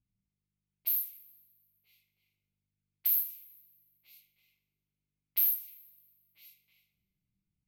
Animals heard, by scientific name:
Isophya rhodopensis